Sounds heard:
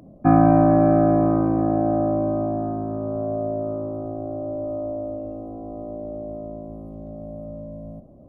piano, keyboard (musical), musical instrument, music